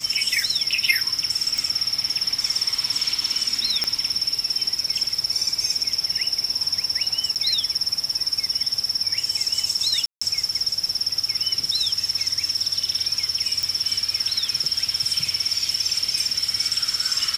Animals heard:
Red-backed Scrub-Robin